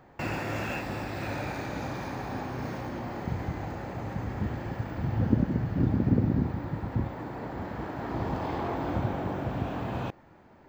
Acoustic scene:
street